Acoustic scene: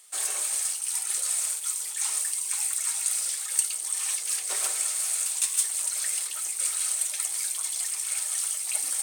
kitchen